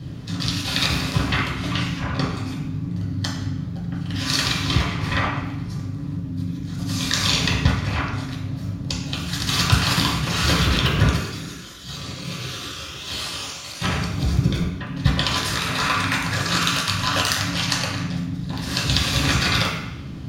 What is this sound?
Efeito sonoro gravado nos estudios de audio da Universidade Anhembi Morumbi para a disciplina de "Captação e edição de Audio" do curso de Radio TV e Internet pelos estudantes: Arthur Eloi, Heverton Oliveira, Joao Lucas Souza, Julia Lelli, Matheus Santanielli, Vytoria Reis e William Brandini.
Trabalho orientado pelo professor Felipe Merker Castellani.